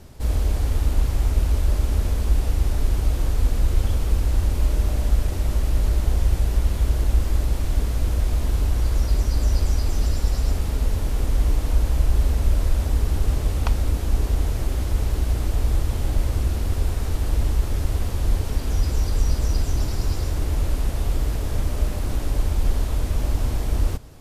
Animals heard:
Nashville Warbler